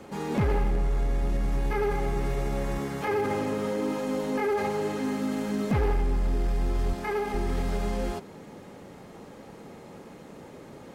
Electro vox x3 - Intro music-
Synths: Ableton live,Kontakt,silenth1-